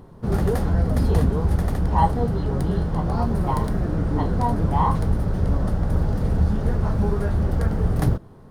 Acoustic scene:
bus